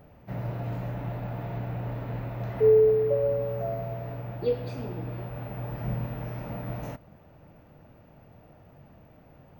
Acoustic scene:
elevator